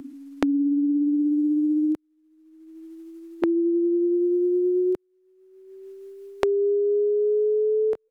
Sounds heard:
telephone, alarm